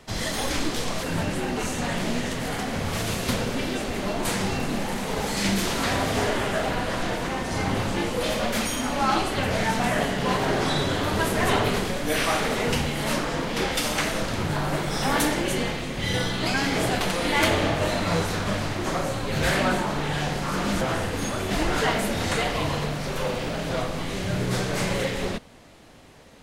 Fastfood Restaurant in Vienna, Austria
People in a crouded fastfood restaurant. Indestinguishable voices, loud ambience, no background music. XY recording with Tascam DAT 1998
Loud, Fastfood, Ambiance, Public, Voices, Field-Recording, Restaurant, People, Atmosphere